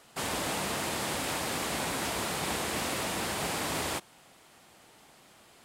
Captured from above at one of the waterfalls in Mount Rainier in Washington. Captured with a Tascam DR-40.